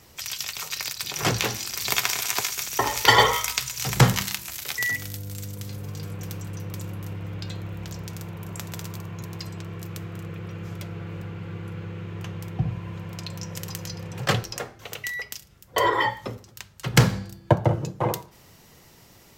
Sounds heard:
cutlery dishes, door open close, microwave